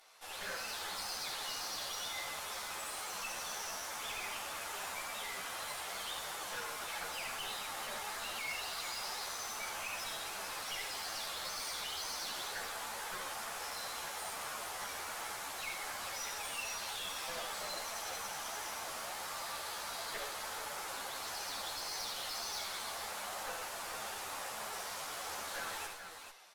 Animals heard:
Common Yellowthroat, Gray Catbird, Song Sparrow